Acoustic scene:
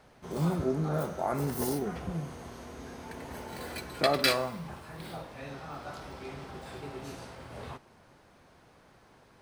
crowded indoor